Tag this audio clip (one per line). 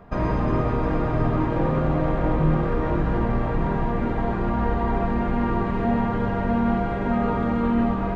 atmosphere
ethereal
familiar
muffled
warped